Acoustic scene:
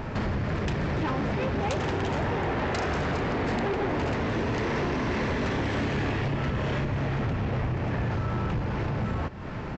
street